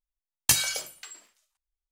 The unmistakable sound of a plate breaking on concrete
concrete, breaking